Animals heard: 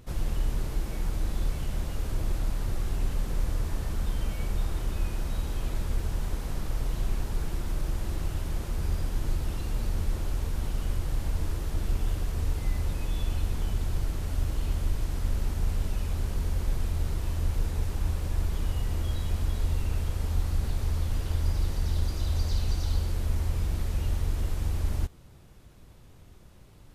Hermit Thrush, Ovenbird, Red-eyed Vireo